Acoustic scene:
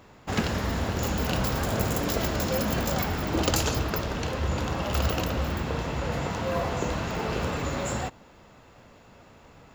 subway station